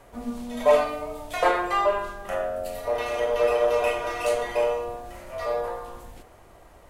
chinese music pipa voice
chinese traditional music recorded in Suzhou
voice, pipa, chinese, concert, music, live